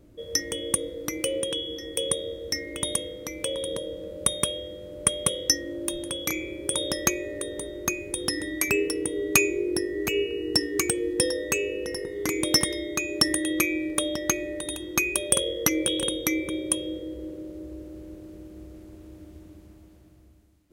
baby bell rattle 03
A baby bell/rattle. Recorded using a Zoom H4 on 12 June 2012 in Cluj-Napoca, Romania. High-pass filtered.
rattle, toddler, toy, baby, child, bell